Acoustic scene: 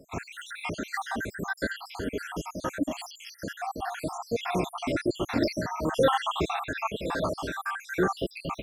cafe